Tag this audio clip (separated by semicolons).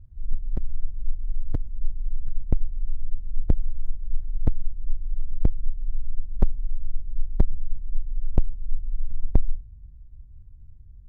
alarm; industrial; loop